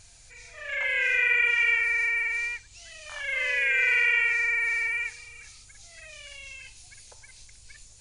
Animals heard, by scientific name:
Physalaemus albonotatus, Physalaemus nattereri